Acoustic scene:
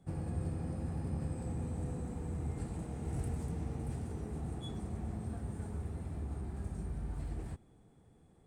bus